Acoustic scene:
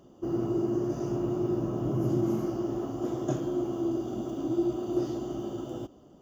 bus